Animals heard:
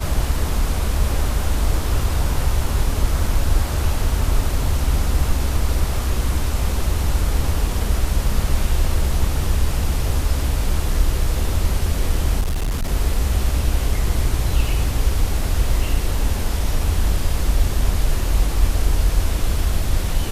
Red-eyed Vireo